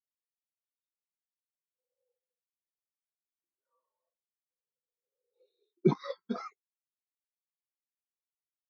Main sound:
cough